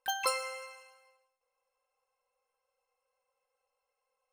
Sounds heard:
alarm